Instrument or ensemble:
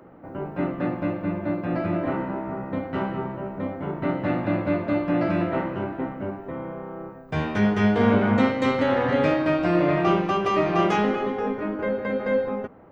solo piano